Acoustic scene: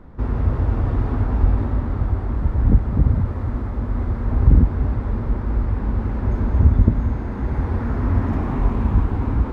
street